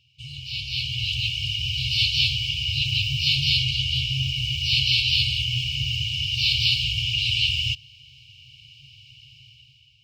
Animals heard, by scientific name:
Pterophylla camellifolia